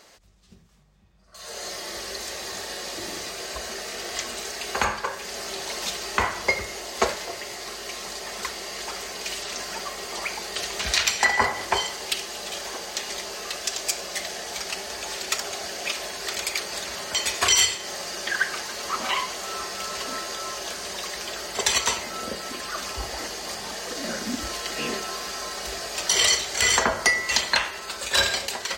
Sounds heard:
cutlery dishes, phone ringing, running water